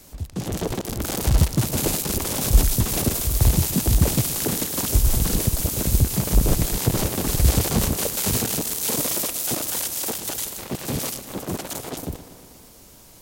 Long Woosh Glitchy Fx
Long woosh effect with glitches
abstract, effect, electronic, freaky, future, fx, glitch, noise, sci-fi, sfx, sound, sounddesign, soundeffect, strange, swhish, swish, swoosh, swosh, weird, whoosh, woosh